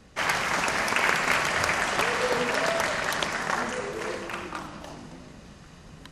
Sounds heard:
applause, crowd, human group actions